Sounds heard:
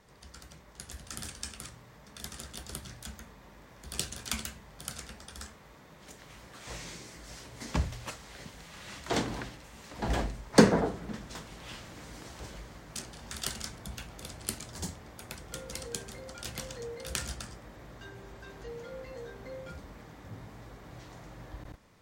keyboard typing, phone ringing, window open close